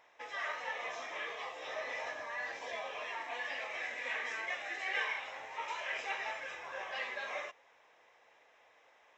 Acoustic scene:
crowded indoor